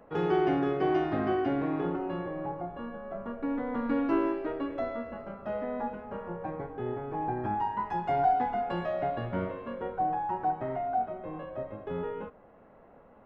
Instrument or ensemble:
solo piano